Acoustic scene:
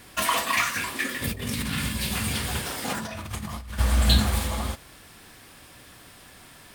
restroom